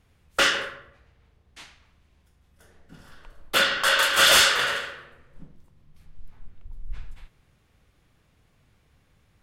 Industrial Metal Runner Drop
Stereo
I captured it during my time at a lumber yard.
Zoom H4N built in microphone.
engine, machine, metalic, factory, operation, mechanical, start, industrial, Power, machinery, sounds, workshop